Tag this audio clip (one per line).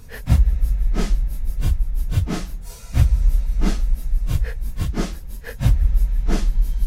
pop
beat
bars
deep
bass
atmospheric
kick
creak
breakbeat
crackle
4bars
continuum-4
sample
bpm
90
sub
spice
4